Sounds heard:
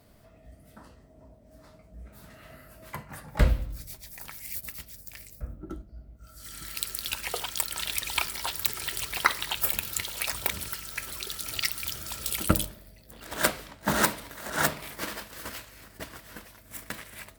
running water, toilet flushing